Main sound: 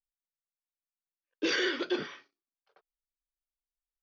cough